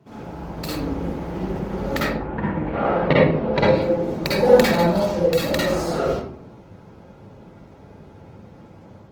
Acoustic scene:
restaurant